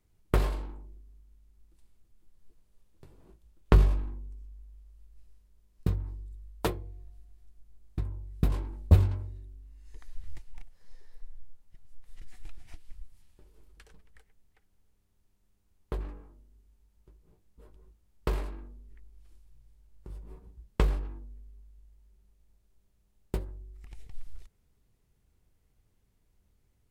Desktop thump
One take of an old desktop getting slammed by a human fist and creating a short vibration.
desktop, hit